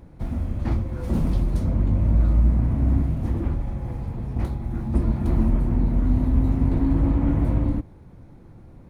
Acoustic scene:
bus